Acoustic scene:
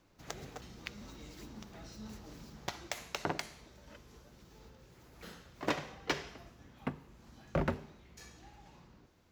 restaurant